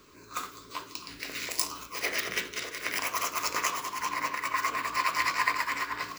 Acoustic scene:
restroom